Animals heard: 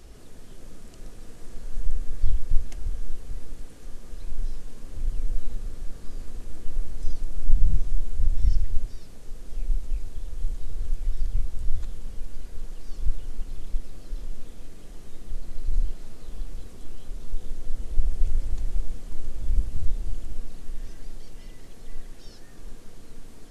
Erckel's Francolin, Eurasian Skylark, Hawaii Amakihi